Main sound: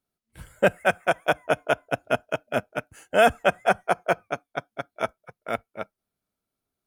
laughter